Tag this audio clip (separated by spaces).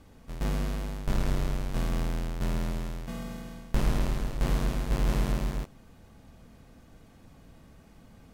wave funeral chopin square digital march 8-bit-sound tracker